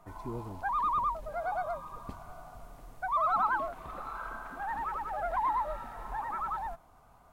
canadian loons
Recorded from a canoe on a lake near Smithers, British Columbia. Zoom H4N recorder, on board stereo mic. Volume raised on clip.